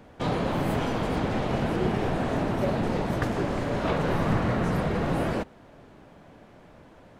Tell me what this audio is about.
I made this recording standing on a landing overlooking the great hall of Grand Central Terminal in New York City. You can hear general ambiance, chatter, announcements, and train sounds. This recording was made on the evening of 25 March 2008 with a Zoom H4. Light post-production work done in Peak.